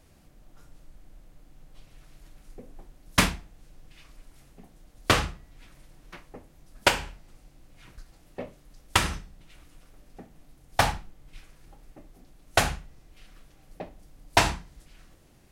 Minced meat preparation for burgers, cooking, kitchen chores
cooking, meat, minced, preparation, stressed